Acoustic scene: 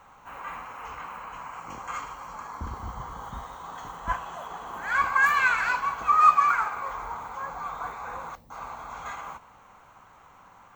park